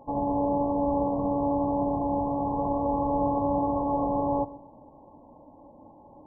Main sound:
fan